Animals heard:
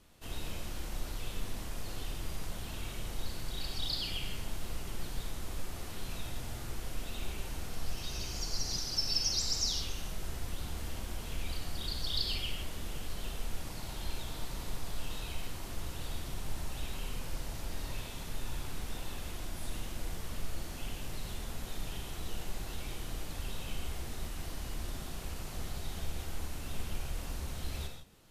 Blue Jay, Chestnut-sided Warbler, Mourning Warbler, Red-eyed Vireo